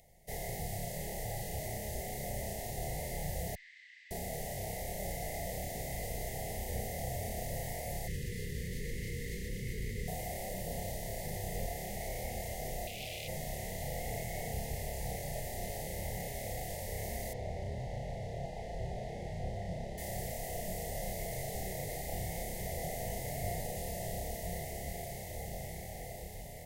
Composite noise pattern including pdf raw data.